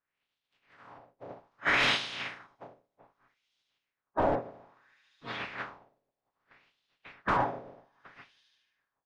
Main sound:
sigh